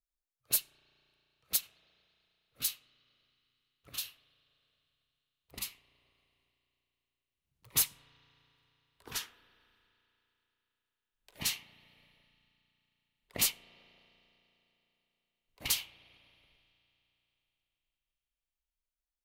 Household - Cloth Iron Spray
Recorded the steam spray thing on an iron close up
Spray, Steam